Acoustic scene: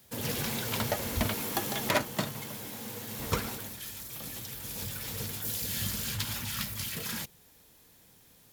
kitchen